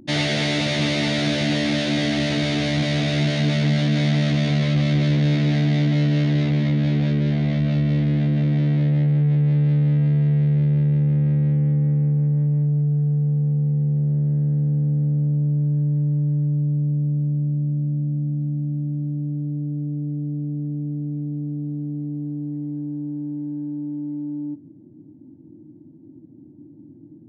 Dist Chr D5th up
Standard D 5th chord. A (5th) string 5th fret, D (4th) string 7th fret, G (3rd) string, 7th fret. Up strum.